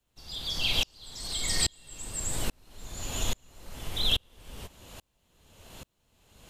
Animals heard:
Black-and-white Warbler, Black-capped Chickadee, Ovenbird, Red-eyed Vireo, Wood Thrush